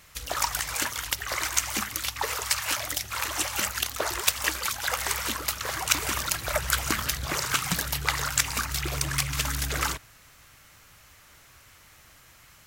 Legs splashing in flowing water 2
legs splashing in water